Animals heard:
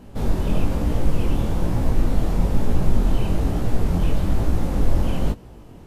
Black-throated Blue Warbler, Red-eyed Vireo